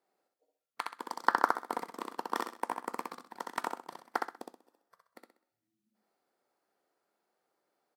This is a short section of a very small group of people clapping, either to suggest a very small group being polite, or an awkward and uncomfortably small reaction from a larger crowd. Recorded on Blue Snowball for The Super Legit Podcast, from layering a variety of self-recorded small bursts of slow applause.